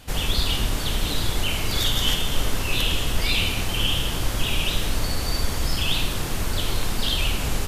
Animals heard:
Red-eyed Vireo, Scarlet Tanager